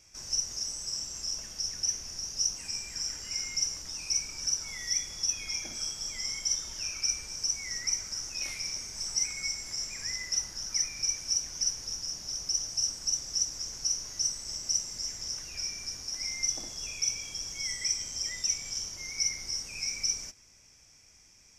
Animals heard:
Amazonian Grosbeak, Black-faced Antthrush, Buff-breasted Wren, Hauxwell's Thrush, Thrush-like Wren, White-bellied Tody-Tyrant